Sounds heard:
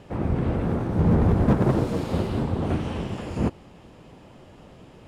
thunder, thunderstorm